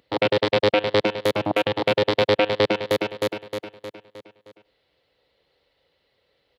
Psy Trance Loop 140 Bpm 07
Trance, Psy, goa, psytrance, Loop